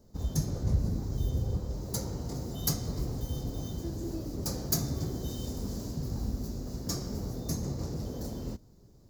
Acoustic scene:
subway station